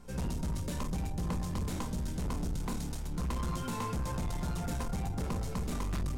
short loops 31 01 2015 c 5
game, short, music, tune